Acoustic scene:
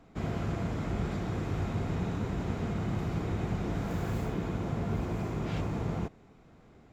subway